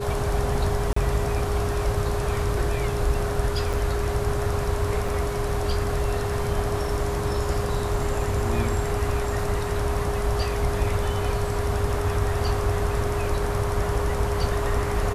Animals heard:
Blue Jay, Red-winged Blackbird